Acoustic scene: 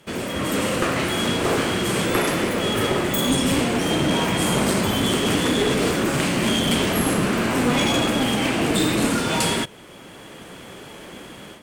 subway station